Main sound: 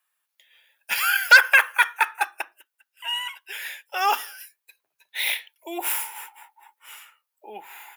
laughter